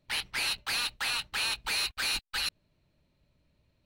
An animatronic Easter duck at RiteAid.
quacking, toy, duck, animatronic, drugstore, easter